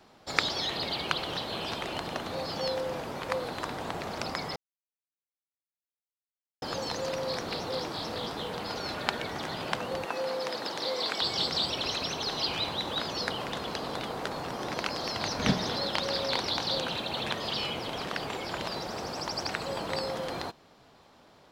Morning-Drizzle
Drizzle in a tent at the Cumberland Campsite in Fort Augustus.